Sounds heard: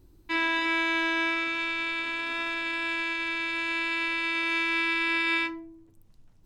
bowed string instrument, musical instrument, music